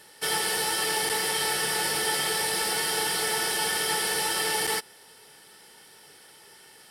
Created using spectral freezing max patch. Some may have pops and clicks or audible looping but shouldn't be hard to fix.
Perpetual, Soundscape, Freeze, Atmospheric